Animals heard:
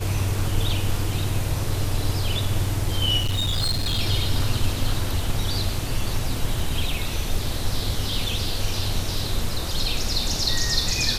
Hermit Thrush, Ovenbird, Red-eyed Vireo